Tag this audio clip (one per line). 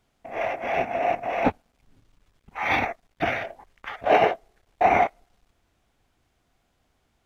etc
snuffle